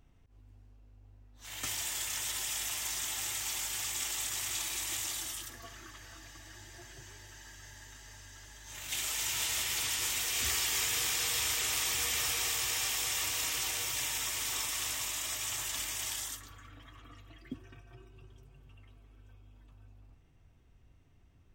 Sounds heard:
running water